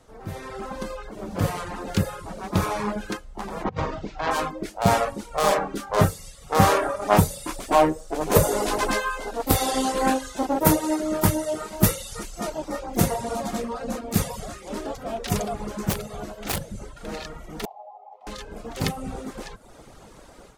SCHÜTZENFEST MARCHING MUSIC PARADE Tascam DR-05
i wanted to escape the parade of our schützenfest, but suddenly i was in the middle of it...
i was amused of the looks of these guys and how they wondered "what the hell is that grey furry in his hand?" but no-one was hero enough to ask me ;)
well, the recording is a great one! but i guess i will never be that near to a marching parade again.
hopefully somehow useful for some of you!
sch, marching-band, tascam, drum, marching, parade, dr-05, tzenfest